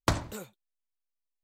Deep Impact Man OS
Impact Male Voice
Impact, Voice